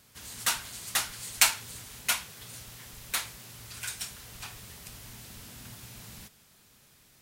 What I thought was aluminum but turned out to be plastic packaging container from the slats in the legendary vertical blinds as a .177 caliber steel ball bearing passing through it from around 30 feet away recorded with a Samson USB microphone direct to cool edit on the laptop.